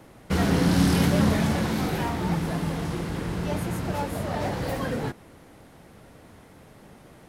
Snack Bar Ambience in São Paulo, Brazil
Short recording of a snack bar ambience in a street corner in downtown São Paulo. Recorded using a Zoom H1 portable recorder without any edits.
ambience, no-edit, field-recording, s, machines, zoom-h1, atmosphere, city, brazil, o-paulo, street, traffic, ambient, people, dialog, announcements, soundscape, town, noise